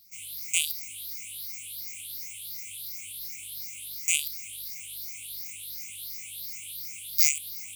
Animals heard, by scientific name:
Poecilimon thessalicus